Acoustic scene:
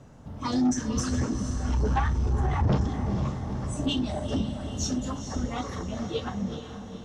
bus